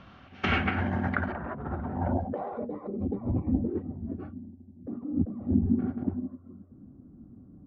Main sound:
cough